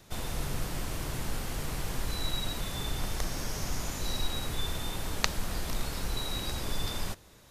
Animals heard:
Black-capped Chickadee, Northern Parula, Winter Wren